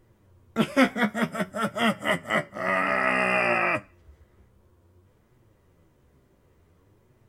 Evil gnome laugh
Evil, laugh